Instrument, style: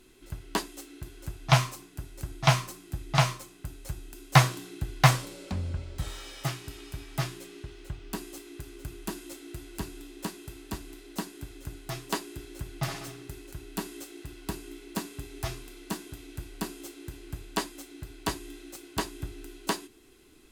drum kit, latin